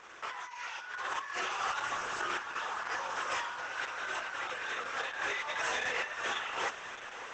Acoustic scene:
crowded indoor